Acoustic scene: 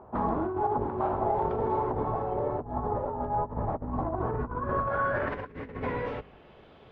cafe